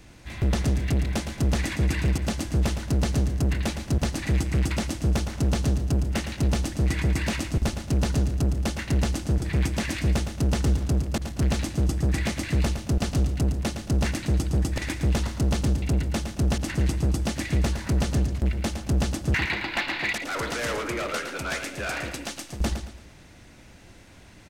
I used several different sounds from many different places to perfect this instrumental. I've worked on it for a month or so.
bass, beat, boom, ching, horror, rest, samples, song, there